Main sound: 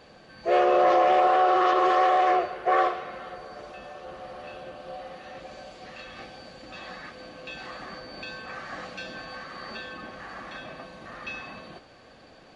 train